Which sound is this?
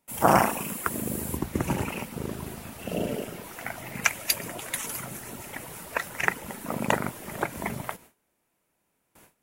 cat-waking-ritual
Senior Totrie cat waking up to owner and cleaning herself
cat, cat-cleaning-self, cat-purring, cat-waking-up, purring